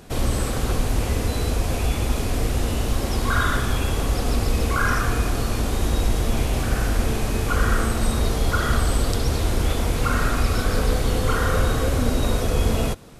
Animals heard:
Red-bellied Woodpecker, unidentified bird